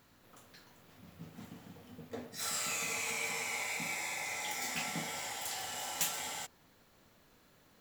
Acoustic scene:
restroom